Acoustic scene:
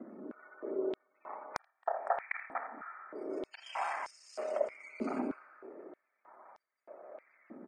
kitchen